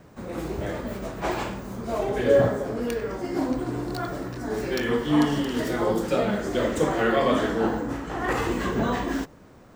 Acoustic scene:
cafe